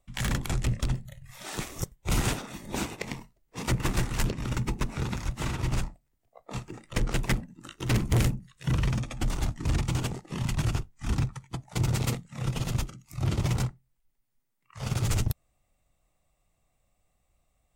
Pasos sobre la nieve
caminando, crack, crunch, footstep, ice, nieve, pasos, snow, snowy, step, walking, winter